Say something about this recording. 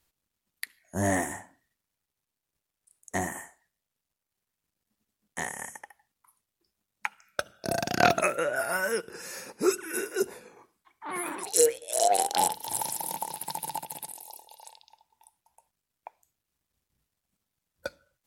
Just messing around & did some recordings in this empty room . Could use a lot of this stuff for game characters .